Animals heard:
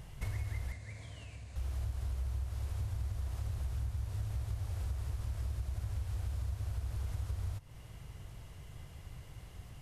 Northern Cardinal